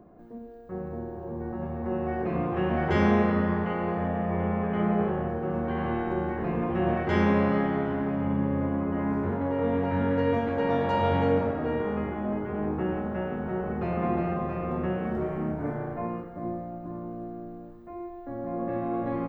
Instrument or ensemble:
solo piano